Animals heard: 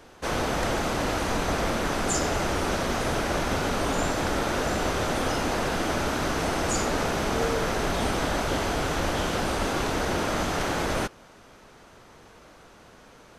Rufous-capped Warbler